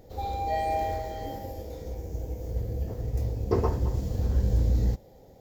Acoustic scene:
elevator